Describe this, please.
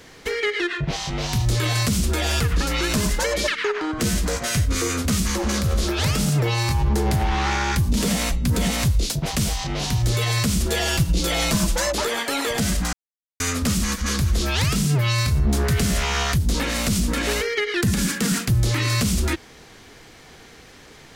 Capital Breaker Template 01
This is a clip of the first process of my new track, for anybody to use.
mastering, layering, drum, compression, limiting, synth, kick, snare, hat, EQ, parametric, bass, perc